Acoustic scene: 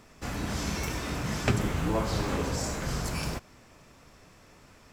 restaurant